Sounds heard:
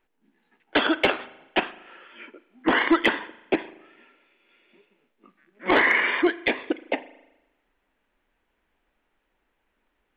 cough, respiratory sounds